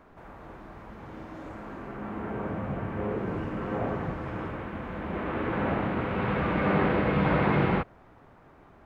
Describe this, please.
Audio of a large Boeing aircraft flying from right to left at London Gatwick airport. Recorded from the roof of a car park.
An example of how you might credit is by putting this in the description/credits:
The sound was recorded using a "Zoom H6 (XY) recorder" on 29th April 2018.